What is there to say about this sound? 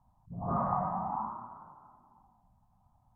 Big sheet wave 2
All the sounds in this pack are the results of me playing with a big 8'x4' sheet of galvanised tin. I brushed, stroked, tapped hit, wobbled and moved the sheet about. These are some of the sounds I managed to create
metal, hard, unprocessed, experimental, metalic, resonant, textural